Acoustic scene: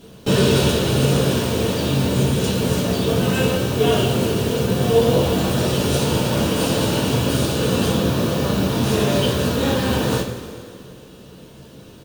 residential area